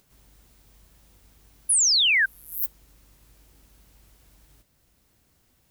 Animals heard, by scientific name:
Poecilimon hoelzeli